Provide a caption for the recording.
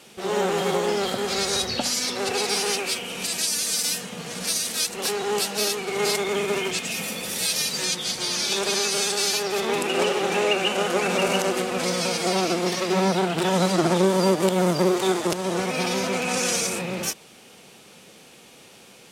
I recorded a few bees in the forest.